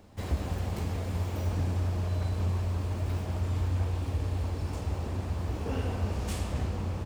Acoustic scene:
subway station